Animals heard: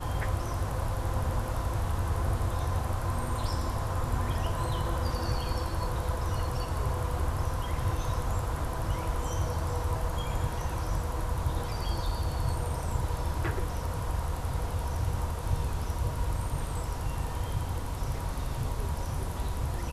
Gray Catbird, Red-winged Blackbird